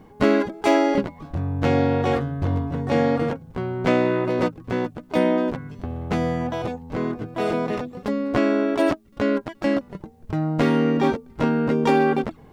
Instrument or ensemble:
acoustic guitar